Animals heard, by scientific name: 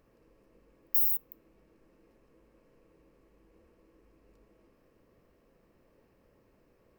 Isophya obtusa